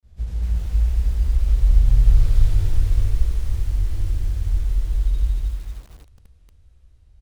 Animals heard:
Hawaii Amakihi